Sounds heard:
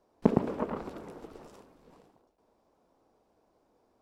fireworks, explosion